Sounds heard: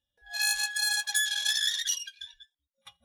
squeak